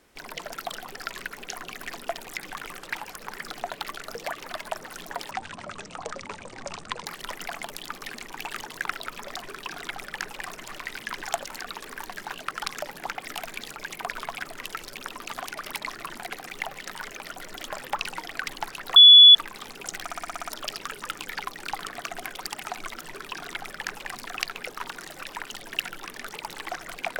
broken top creek 16
One in a series of small streams I recorded while backpacking for a few days around a volcano known as Broken Top in central Oregon. Each one has a somewhat unique character and came from small un-named streams or creeks, so the filename is simply organizational. There has been minimal editing, only some cuts to remove handling noise or wind. Recorded with an AT4021 mic into a modified Marantz PMD 661.
ambient, babbling, brook, creek, field-recording, gurgle, liquid, relaxing, river, splash, stream, trickle, water